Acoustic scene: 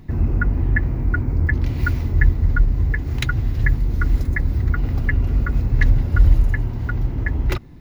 car